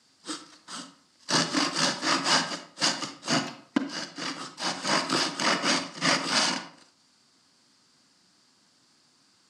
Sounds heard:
sawing, tools